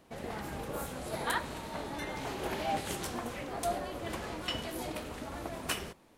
AMB DXB Airport DutyFree
Dubai Airport Duty Free.
Airport, Ambience, Crowd, Dubai, Duty-Free, UAE